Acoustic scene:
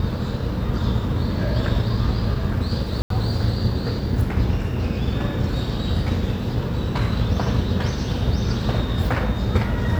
residential area